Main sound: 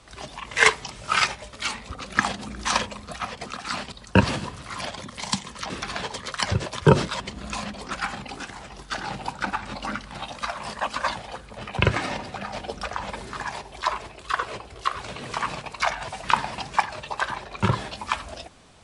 pig oink